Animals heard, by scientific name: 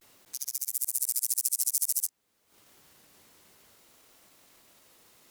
Stenobothrus stigmaticus